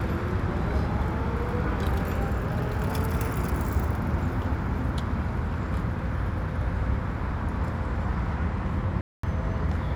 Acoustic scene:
street